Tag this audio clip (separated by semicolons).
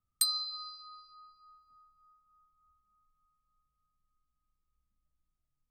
percussion; bell; Christmas